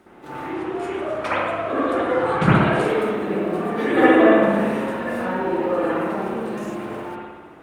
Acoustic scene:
crowded indoor